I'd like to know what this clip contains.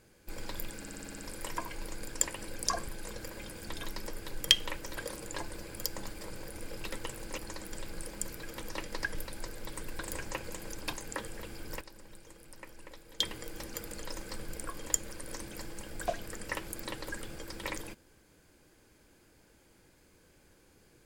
Running water out of a bathroom faucet